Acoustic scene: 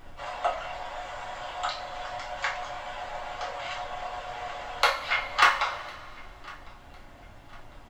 kitchen